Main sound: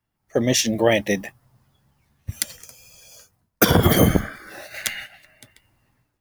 cough